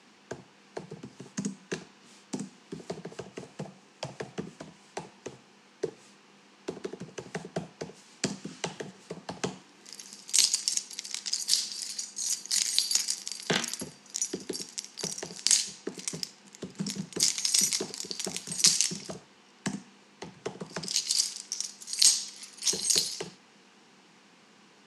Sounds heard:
keyboard typing, keychain